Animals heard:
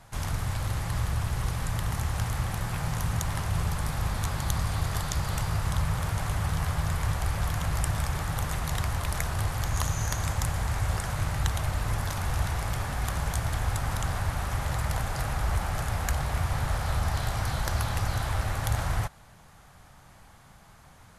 Blue-winged Warbler